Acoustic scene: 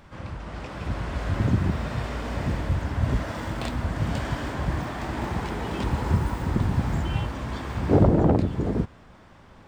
street